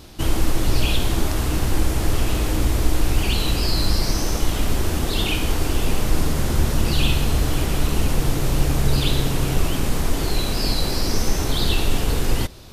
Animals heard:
Black-throated Blue Warbler, Ovenbird, Red-eyed Vireo